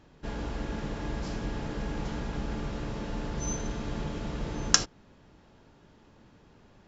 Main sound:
valve